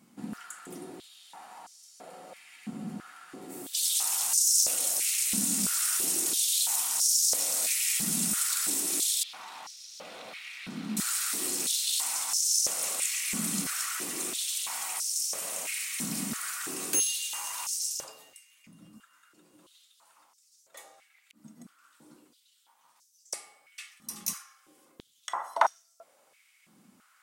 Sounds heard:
cutlery dishes, microwave, running water